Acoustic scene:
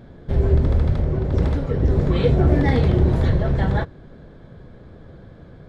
bus